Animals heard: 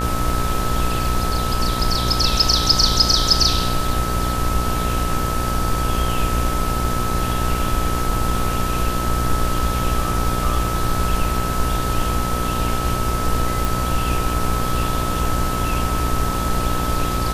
Common Raven, Ovenbird, Red-eyed Vireo